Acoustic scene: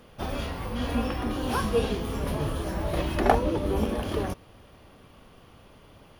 crowded indoor